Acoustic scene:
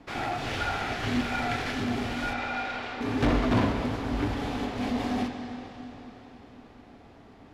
kitchen